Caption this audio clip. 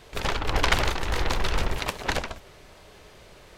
a grocery bag being shaken